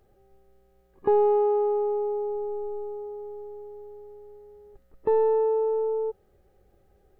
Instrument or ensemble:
electric guitar